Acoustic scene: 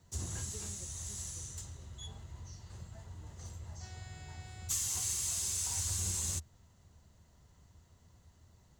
bus